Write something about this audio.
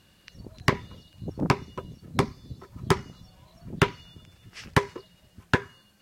Basket Ball loop
This is a sound of a basket ball play. I've recorded it for no purpose! Just for fun...
basketball, birds, playing, singing